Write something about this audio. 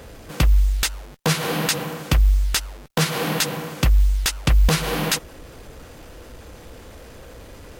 a very loud, dubstep inspired drum loop in 140bpm.